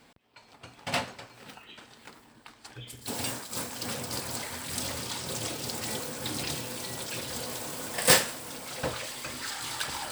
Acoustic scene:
kitchen